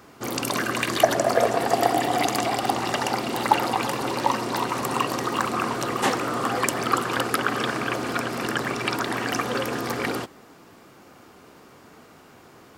pouring coffee
This is a recording of empty glasses clinking together on th ecounter of the Folsom St. Coffee Co. in Boulder, Colorado.
coffee, pour, shop